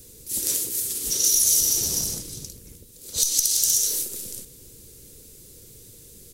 Curtains Opening or Closing
I'm opening or closing curtains on a rail. Recorded with Edirol R-1 & Sennheiser ME66.